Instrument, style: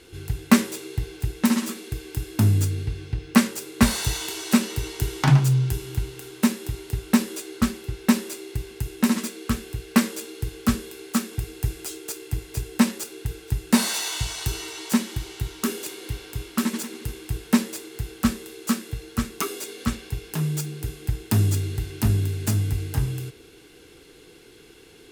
drum kit, latin